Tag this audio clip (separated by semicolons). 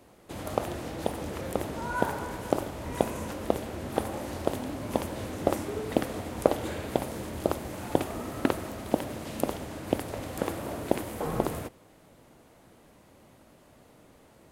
steps; energy; shopping; regular; center